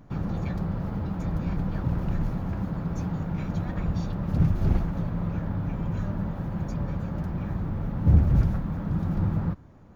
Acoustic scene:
car